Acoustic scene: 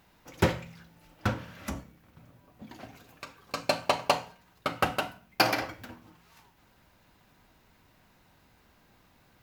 kitchen